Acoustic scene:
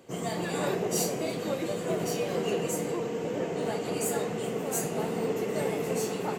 subway